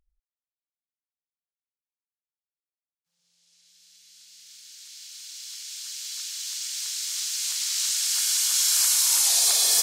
reverse fx 6
riser, sweep, fx, up, reverse, build, buildup, swell, uplifter